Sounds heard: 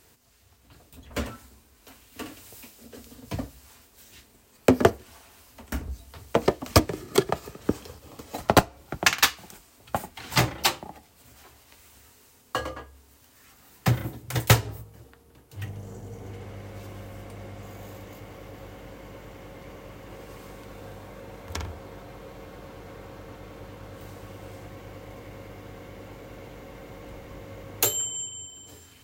bell ringing, door open close, microwave